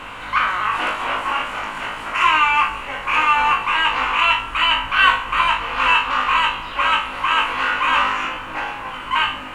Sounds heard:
bird vocalization and bird call and bird song, bird, wild animals, animal